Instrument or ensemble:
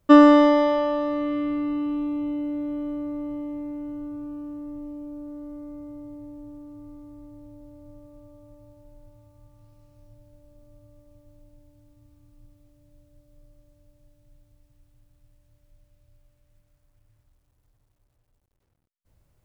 grand piano